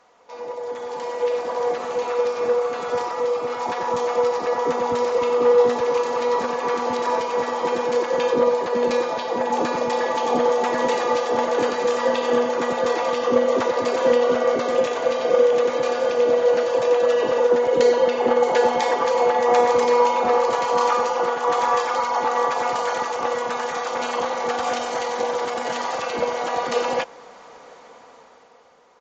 Lunar Lounge v1
sci-fi, sequence